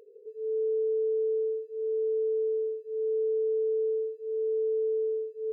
Generate a sound then choose
Waveform: sinusoid
Frequency of the sound: 440Hz
Amplitude: 1
Time of the sound: 10 second
Click effect
Effect: phaser
Phase: 2; Frequency: 0,4; Depth: 100
Decrease the gain: -18 dB